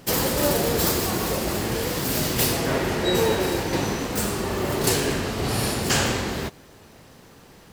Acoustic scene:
crowded indoor